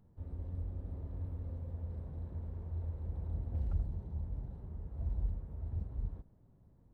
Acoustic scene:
car